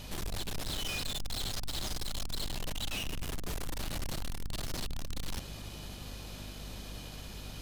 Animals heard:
Ovenbird, Red-eyed Vireo, Wood Thrush